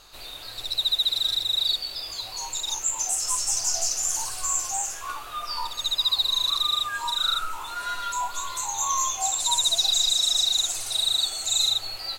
Kookaburras and other birds of Dorrigo Rain Forest-NSW-Aust
Field Recording in Dorrigo World Heritage National Park, NSW, Australia. 5.30 am dawn chorus.
Australian-birds, field-recording, Kookaburras